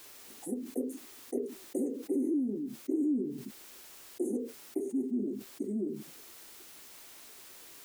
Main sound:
throat clearing